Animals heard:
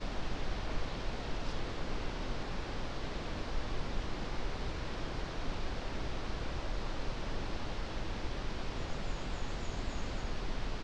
Black-and-white Warbler